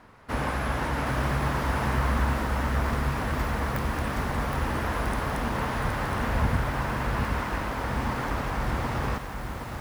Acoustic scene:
street